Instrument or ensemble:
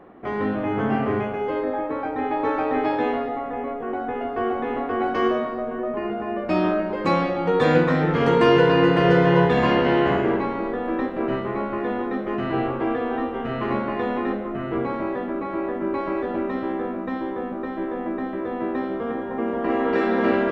solo piano